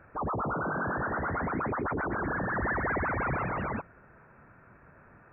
It's a sound That I created with a patch I made in pure-data (My first patch btw). Completely random frequencies in completely random space imaging. Merge with au "FM" sound where the index modulation change randomly, the carrier tone and the modular tone also change randomly. I applied a random delay.... So Random Random!